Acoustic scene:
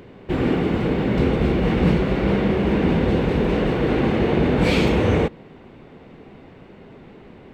subway